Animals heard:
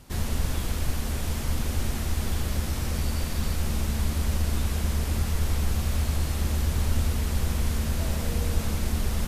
Black-throated Green Warbler, Mourning Dove